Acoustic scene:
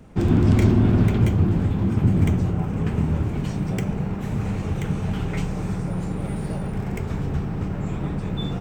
bus